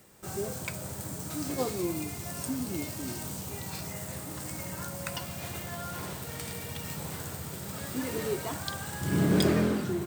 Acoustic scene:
restaurant